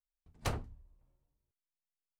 Door Close 4
Wooden Door Closing Slamming
closing, door, slamming, wooden